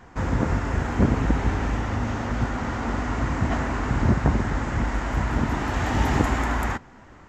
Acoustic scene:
street